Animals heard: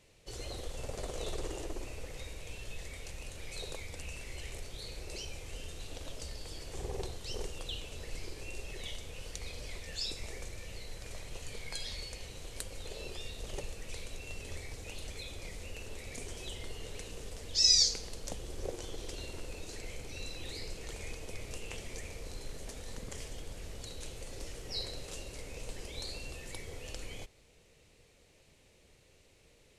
Apapane, Hawaii Creeper, Iiwi, Red-billed Leiothrix, Warbling White-eye